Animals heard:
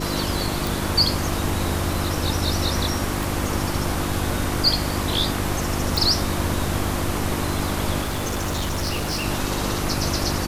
Dusky Flycatcher, Fox Sparrow, MacGillivray's Warbler, Mountain Chickadee, Red-breasted Nuthatch, Yellow-rumped Warbler